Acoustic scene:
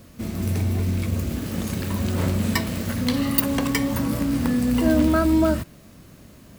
restaurant